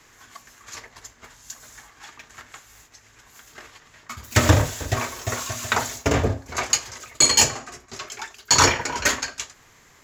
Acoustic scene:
kitchen